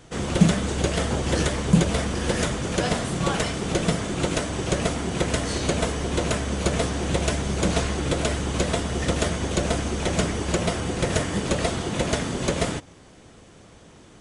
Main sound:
cow moo